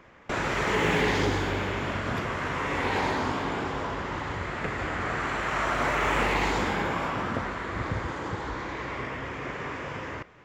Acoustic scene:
street